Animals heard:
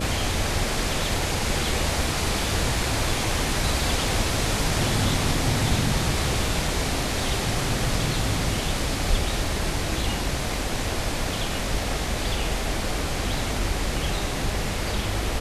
Red-eyed Vireo